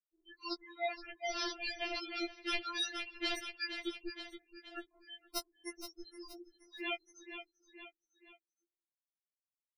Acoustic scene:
park